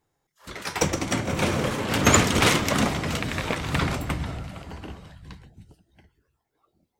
Door-Garage Door-Open-03
This is the sound of a typical garbage door being opened.